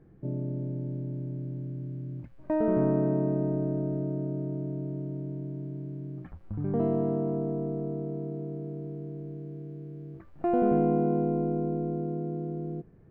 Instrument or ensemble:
electric guitar